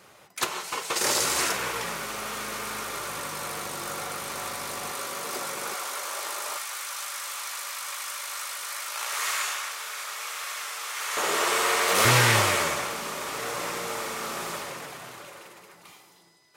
2012 Honda civic engine start and rev